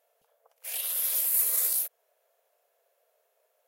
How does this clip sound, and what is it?
celo depsegado
This sound is a celotape blasting off from a cardboard
celo, despegar, carton